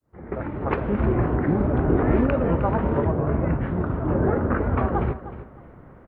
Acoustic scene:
park